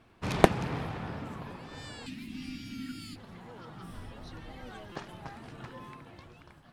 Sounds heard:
crowd, fireworks, human group actions, explosion